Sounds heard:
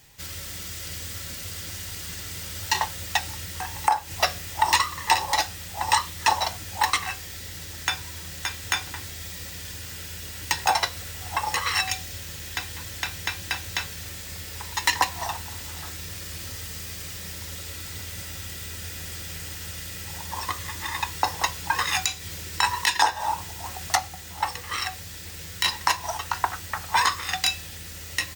cutlery dishes, running water